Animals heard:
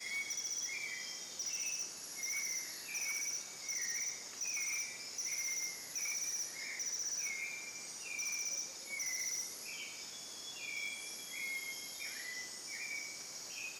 Amazonian Barred-Woodcreeper, Amazonian Grosbeak, Amazonian Motmot, Black-faced Antthrush, White-necked Thrush